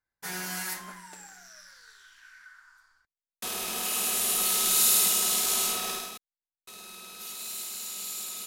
Grinding steel
Using an air-powered metal grinder on metal. Recorded using the onboard mics of the Roland r26
air, metal, pressurised, tools